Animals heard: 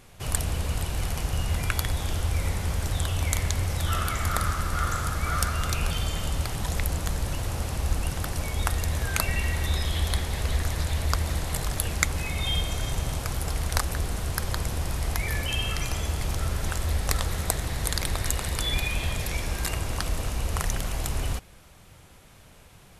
American Crow, Northern Cardinal, Northern Flicker, Wood Thrush